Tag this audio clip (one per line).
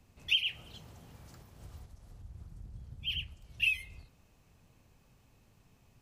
Ladner
drizzle
birdsong
robin
early
morning